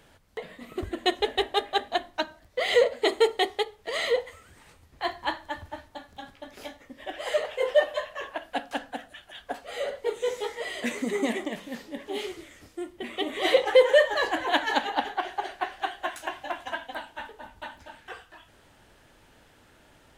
Actors laughing for a theatrical soundscape recorded in a quiet room on a Tascam field recorder. April 2007